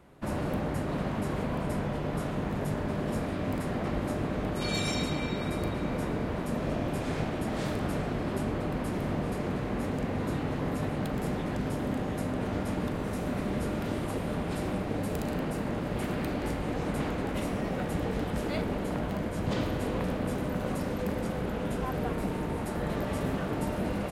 Shops at the Train Station
People buying in the shops in the train station
people, shopping, shop, station, store